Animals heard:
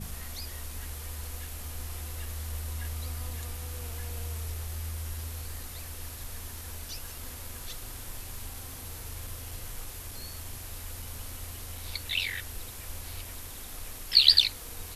Erckel's Francolin, Eurasian Skylark, Hawaii Amakihi, House Finch